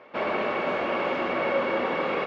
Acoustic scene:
subway station